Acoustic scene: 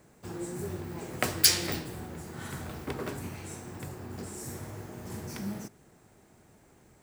cafe